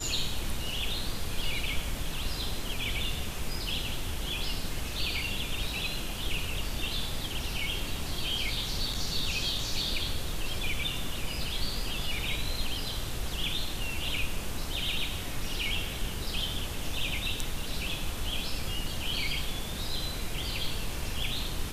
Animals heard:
Eastern Wood pewee, Ovenbird, Red-eyed Vireo, Winter Wren